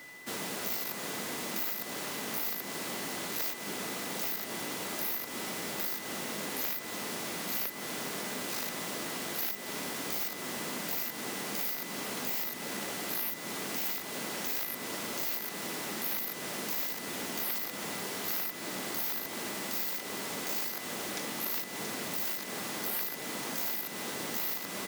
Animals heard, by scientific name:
Pseudosubria bispinosa